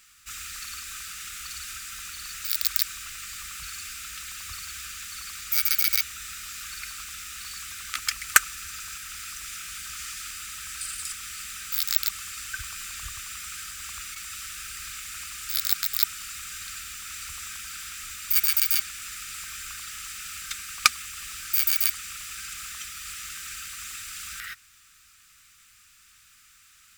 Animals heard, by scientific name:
Poecilimon chopardi